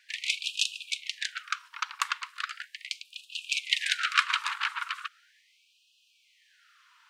flag flap 2
Flag flapping in the wind
flag, flapping, wind